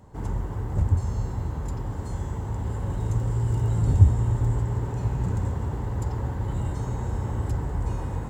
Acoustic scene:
car